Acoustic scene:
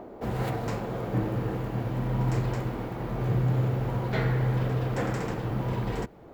elevator